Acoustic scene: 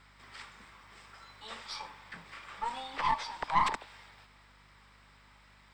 elevator